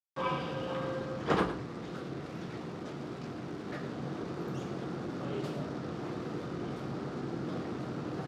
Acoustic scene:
subway